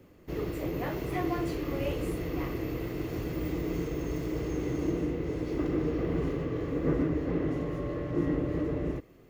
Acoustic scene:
subway